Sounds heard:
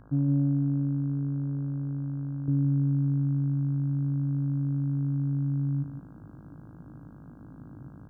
bass guitar, guitar, plucked string instrument, musical instrument, music